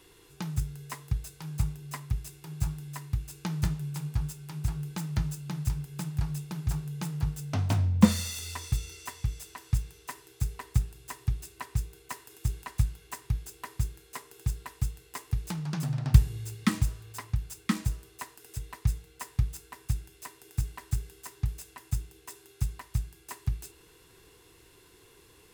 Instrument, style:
drum kit, latin